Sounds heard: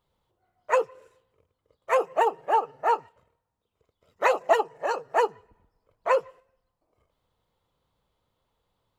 bark, dog, domestic animals and pets, animal